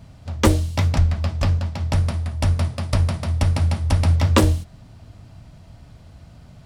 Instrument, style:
drum kit, jazz